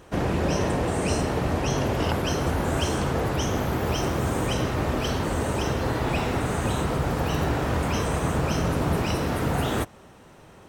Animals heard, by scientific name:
Yoyetta cumberlandi